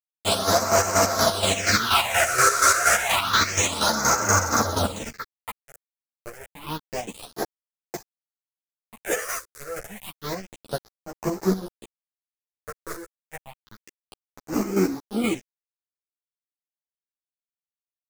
snowmobile rattly broken start, run shaky, shut off, false start